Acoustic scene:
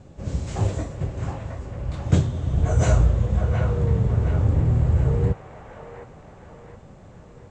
bus